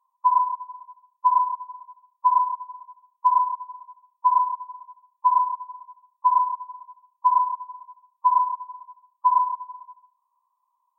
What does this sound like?
Radar, Something Detected, 30 Sec
Radar, Something Detected...
If you enjoyed the sound, please STAR, COMMENT, SPREAD THE WORD!🗣 It really helps!
detected, presence